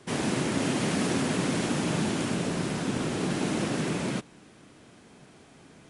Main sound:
wind